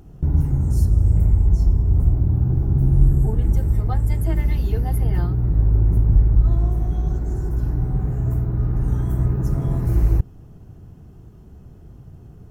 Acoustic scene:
car